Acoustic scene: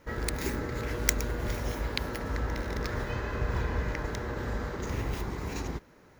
residential area